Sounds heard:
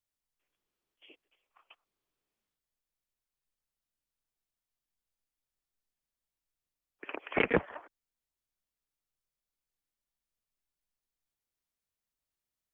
telephone, alarm